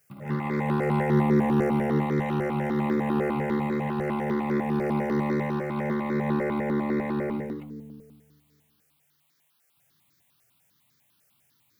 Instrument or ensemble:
cello